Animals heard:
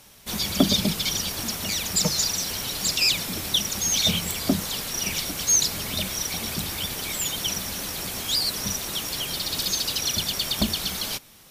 Mariqua Sunbird